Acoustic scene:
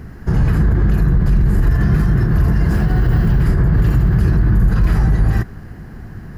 car